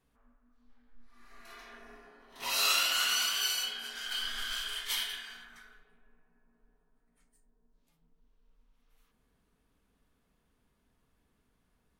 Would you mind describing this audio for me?
Metallic scraping in metal barrel